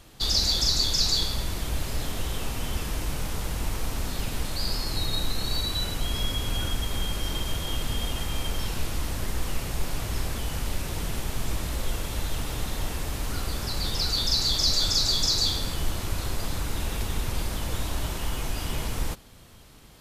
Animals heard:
Eastern Wood pewee, Ovenbird, Veery, White-throated Sparrow